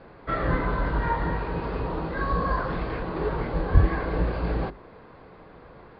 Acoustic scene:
residential area